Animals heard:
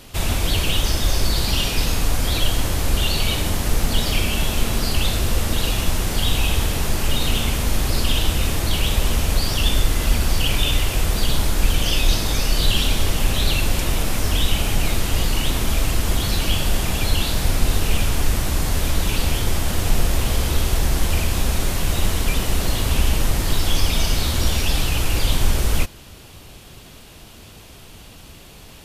Indigo Bunting, Red-eyed Vireo